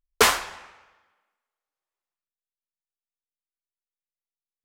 Ponicz STFU Snare
Layered by me snare/clap similar to snare/clap used by Ponicz in his track "STFU"
Riddim, Ponicz, Drums, Snare, Dubstep, stfu, Clap